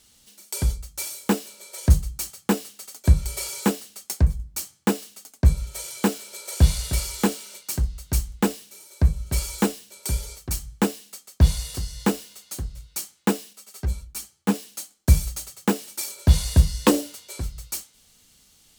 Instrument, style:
drum kit, rock